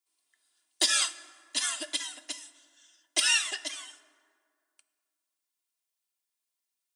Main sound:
cough